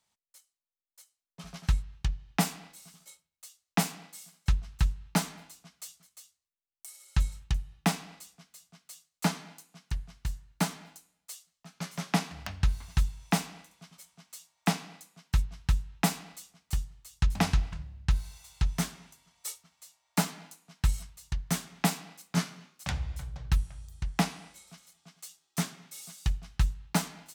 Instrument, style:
drum kit, rock